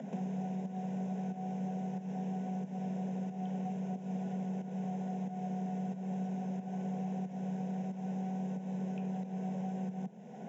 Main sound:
pump